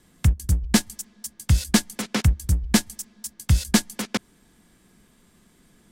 duppyHipFunk04 120bpm
Hip-hop funk style beat with reverberating snare
120bpm, beat, break, breakbeat, drum, funk, hip, hop, loop